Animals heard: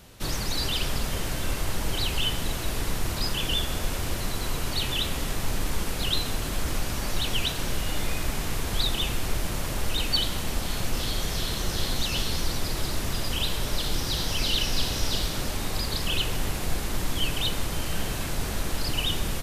American Goldfinch, Black-and-white Warbler, Chestnut-sided Warbler, Ovenbird, Red-eyed Vireo, Wood Thrush